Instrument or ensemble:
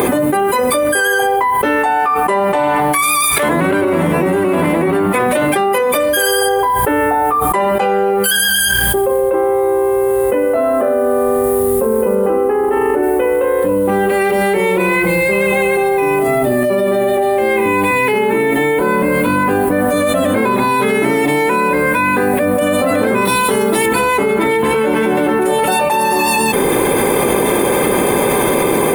accompanied violin